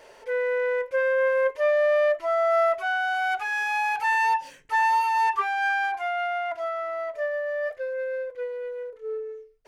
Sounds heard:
wind instrument and woodwind instrument, musical instrument, music